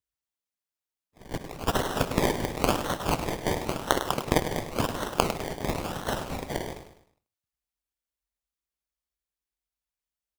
Sea salt mill